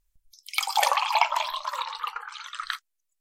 Just a short recording of me pouring myself a glass of water.
Hope this is helpful.